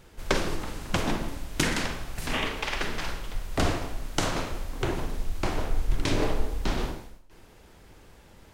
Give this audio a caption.
Go down an old woodn spiral staircase (slow)
Footsteps, spiral, staircase, Stairs